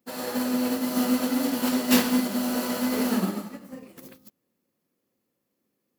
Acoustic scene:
cafe